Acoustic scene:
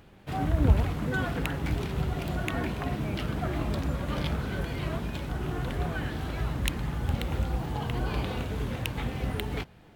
park